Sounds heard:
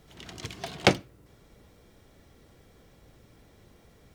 drawer open or close, domestic sounds and home sounds